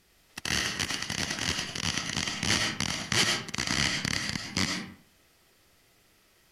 Creepy Shoe Sound